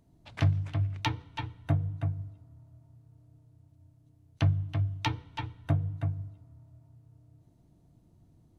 Pianostring steps
Recording of piano strings beat with runaway steps.